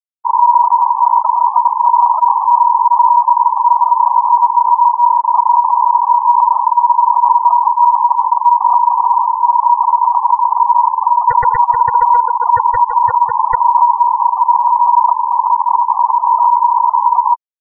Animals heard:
Black-throated Blue Warbler, Yellow-bellied Sapsucker